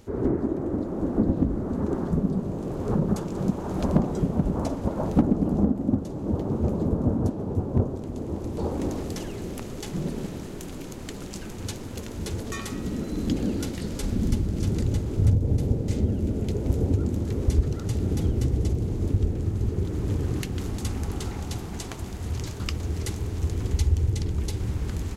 br Woodsy Ambiance3
Colorado Mountains at 10,000 ft: Crows, Hummingbirds, thunder, storms. MORE THUNDER.
thunder, hummingbirds